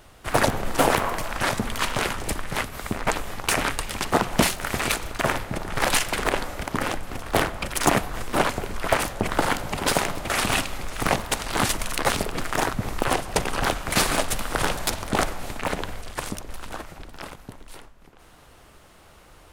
Footsteps on the gravel in the tunnel
Tunel, Walking